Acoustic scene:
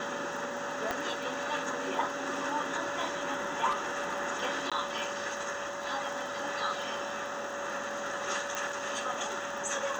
bus